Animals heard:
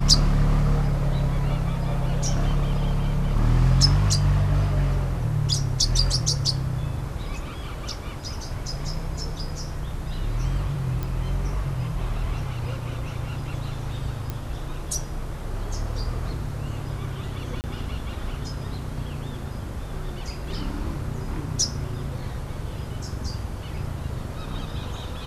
Crimson-fronted Parakeet, Rufous-capped Warbler